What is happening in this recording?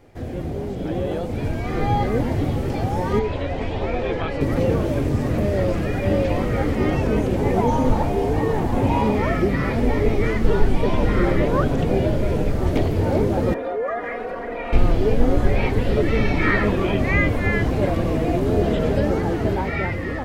100731-GCSR-playaprc-1
Beach atmosphere
Noontime wide-angle atmo of the Playa de Puerto Rico on Gran Canaria, lots of bathers, surf and the occasional boat in the background.
Recorded with a Zoom H2 with the mics set at 90° dispersion.
This sample is part of the sample-set "GranCan" featuring atmos from the island of Gran Canaria.